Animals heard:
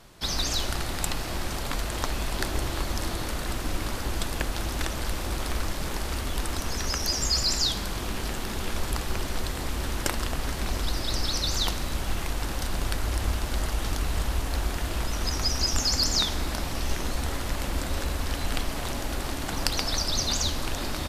Black-throated Blue Warbler, Chestnut-sided Warbler